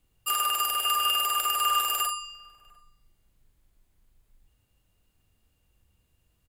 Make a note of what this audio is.
Phone Ringing #1
noise, phone, ring, ringing